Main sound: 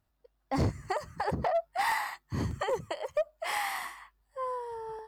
laughter